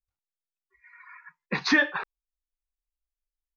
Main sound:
sneeze